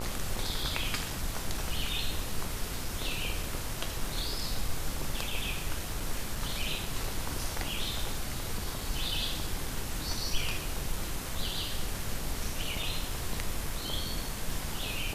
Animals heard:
Red-eyed Vireo